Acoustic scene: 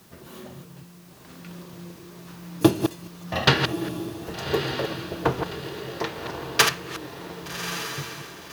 kitchen